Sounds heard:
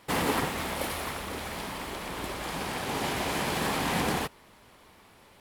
waves and surf, ocean, water